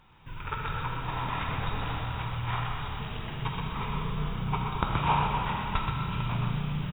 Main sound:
mosquito